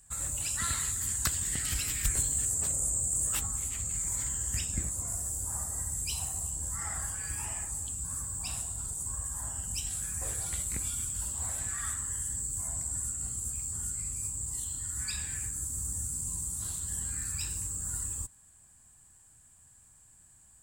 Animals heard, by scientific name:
Tamasa tristigma